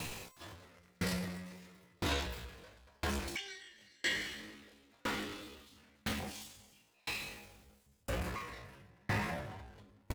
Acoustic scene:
elevator